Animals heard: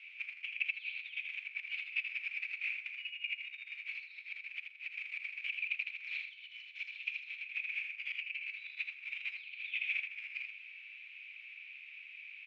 Blackburnian Warbler, Blue-headed Vireo, Hermit Thrush, Ovenbird, Red-eyed Vireo